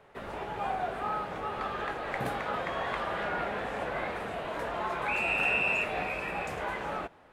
AFL Game
Recording of Sturt and Norwood supporters at a game at the Norwood oval.
Adelaide, Sturt, Australian